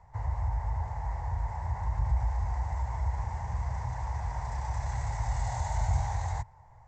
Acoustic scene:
street